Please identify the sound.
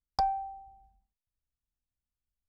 SanzAnais 79 G4 -doux b
a sanza (or kalimba) multisampled